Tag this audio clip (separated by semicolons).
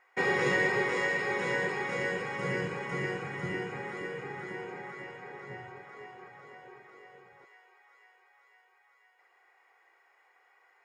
Space; Atmosphere; Soundscape; Drone; Experimental; Ambient